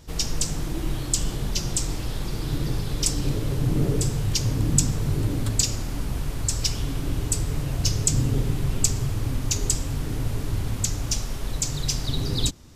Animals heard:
Ovenbird, Red-eyed Vireo